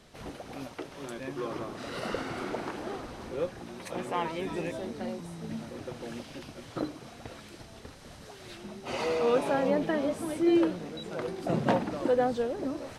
Onboard ambiance during a whale watching excursion at Parc National Forillon, at the very tip of Gaspe Peninsula in Quebec, Canada. You can listen to the whales breathing, as well as beeps from cameras and French speaking people in rapture. This was recorded with a Canon camcorder.